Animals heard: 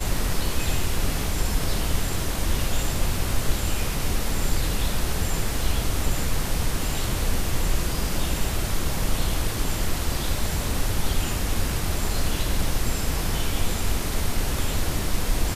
Golden-crowned Kinglet, Red-eyed Vireo